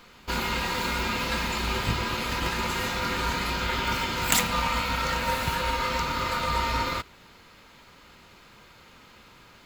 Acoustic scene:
restroom